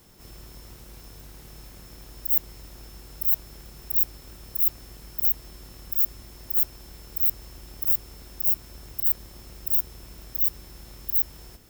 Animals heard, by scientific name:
Ephippiger terrestris